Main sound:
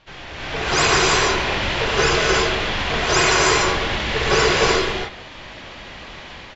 slide rail